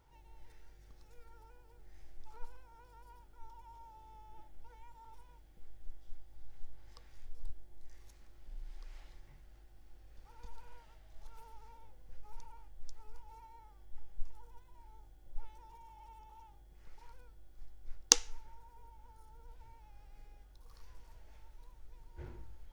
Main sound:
mosquito